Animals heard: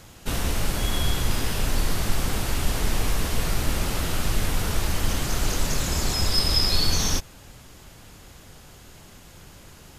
Black-throated Green Warbler, Blackburnian Warbler, Hermit Thrush, Ovenbird